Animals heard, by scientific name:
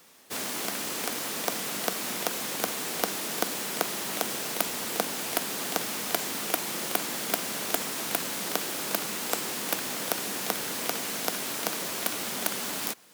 Poecilimon elegans